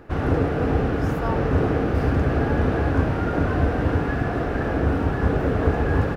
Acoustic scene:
subway